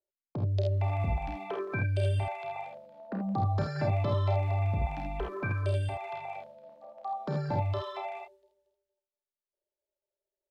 scrap synth part